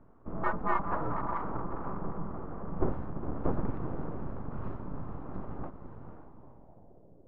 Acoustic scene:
bus